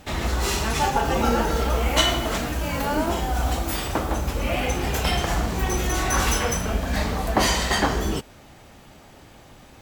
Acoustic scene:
restaurant